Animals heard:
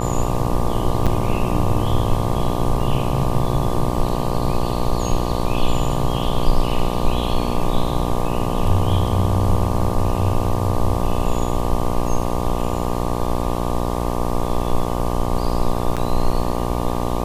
Black-capped Chickadee, Brown Creeper, Eastern Wood pewee, Ovenbird, Scarlet Tanager